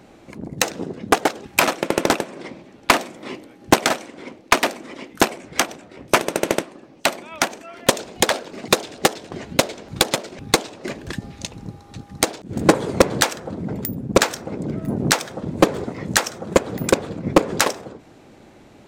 Windy Desert Gun Battle
Soldiers shooting at targets in the sand.